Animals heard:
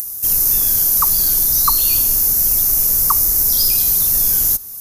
Blue Jay, Eastern Wood pewee, Red-eyed Vireo, Unknown Mammal